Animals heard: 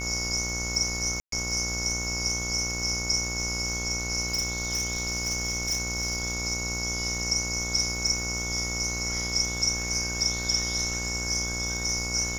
Dusky-capped Greenlet, Hauxwell's Thrush, Russet-backed Oropendola, Undulated Tinamou, Wing-barred Piprites, Yellow-margined Flycatcher